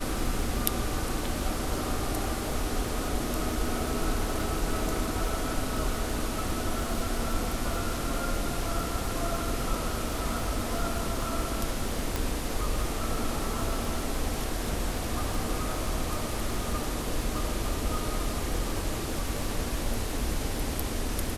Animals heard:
Canada Goose